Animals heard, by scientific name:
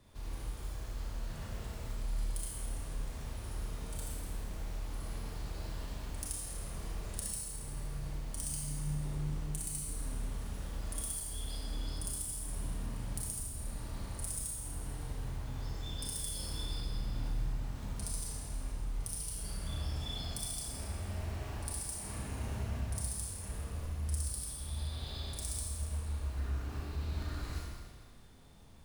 Platypedia minor